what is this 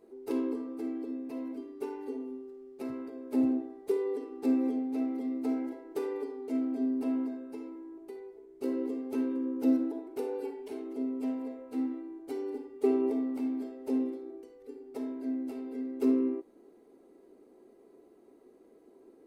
Amateur Ukulele Music Loop
I once played an uke
It sounded okay
I just had to look
At the chords on a page.
This is a calm background melody performed on a ukulele, cut to a seamless loop.
background-music, cheerful, cute, easy, gapless, happy, instrument, listening, loop, music, seamless, simple, small, tiny, uke, ukulele